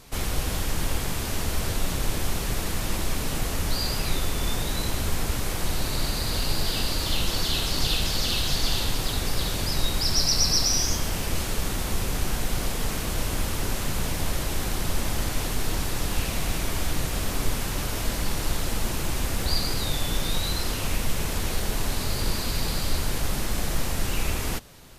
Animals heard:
Black-throated Blue Warbler, Eastern Wood pewee, Ovenbird, Pine Warbler